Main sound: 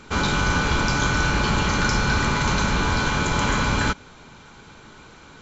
pump